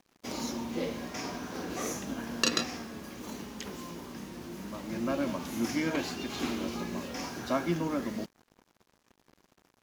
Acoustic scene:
restaurant